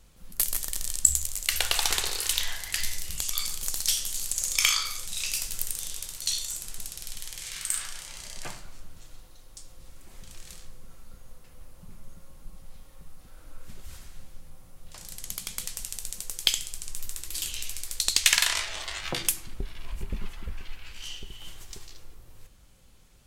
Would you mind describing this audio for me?
Rolling of marbles on tile floor